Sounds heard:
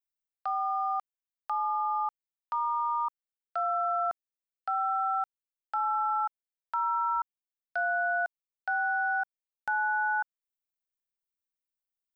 telephone, alarm